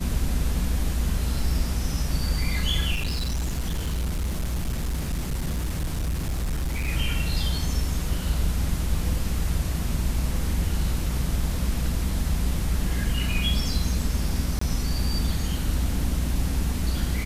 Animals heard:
Black-throated Green Warbler, Swainson's Thrush, Yellow-bellied Flycatcher